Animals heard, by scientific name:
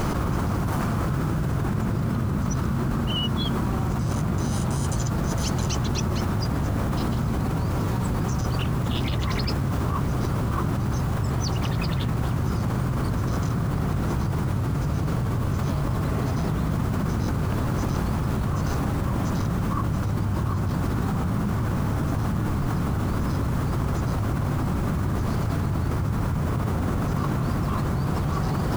Gomphocerus sibiricus